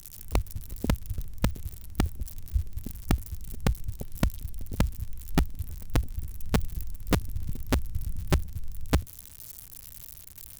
180081 Heart Beat 01
A heart beat recorded with a ZOOM H6 by using a stethoscope.
unfit, Heart, Stethoscope, Fast, OWI